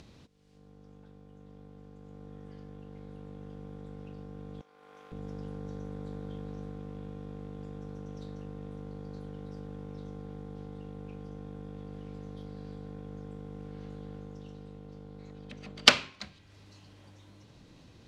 humming noise of a vintage Telefunken valve radio, with sound of switching off at the end.
antique, flickr, hum, telefunken, valve-radio